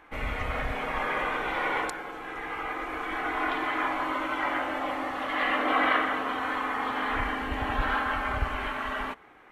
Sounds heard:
aircraft, vehicle